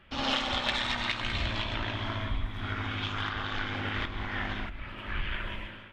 Fast pass R-L of a P51 Mustang. Clip has nice supercharger whine from the Merlin Engine. There is a little bit of wind noise in background.